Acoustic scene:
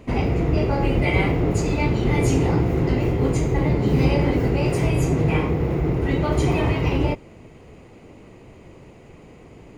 subway